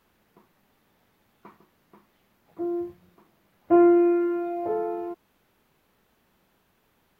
Playing a Pleyel piano, with some background noise